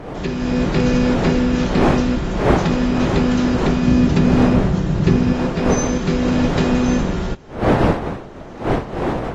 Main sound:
slide rail